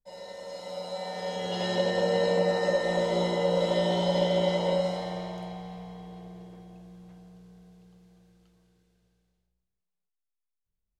cYmbal Swells Royer
i was demoing the new Digital Performer 10.1 with a Royer R-10 pair in Blumlein array but wanted to check out one of the ribbons because it possibly sounded blown so i went ahead not bothering to create a new mono file. the mic was tracked through a Yamaha mixer into Digital Performer via a MOTU 624. i have various cymbals including a Paiste hi-hat and a Zildjian ride which i bowed or scraped. there is an occasional tiny bit of noise from the hard drive, sorry. it has the hiccups.
some of these have an effect or two like a flange on one or more and a bit of delay but mostly you just hear the marvelous and VERY INTERESTING cymbals!
all in my apartment in NYC.
Royer, cymbal-swoosh, ribbon-mic